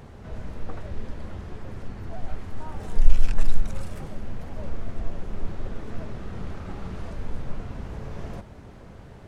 Sidewalk Cafe Paris
Mono recording of street ambiance in Paris. I was sitting in a sidewalk cafe at the corner of Boulevard de Denain and Rue La Fayette close to Gare du Nord on a sunny April afternoon. You can hear cars, passers-by, scooters, the waiter, someone putting coins on the table and so on. The recording was made with a Sennheiser ME 64 and a Fostex Fr-2.
cars, passers-by, street-noise, sidewalk-cafe, voices, paris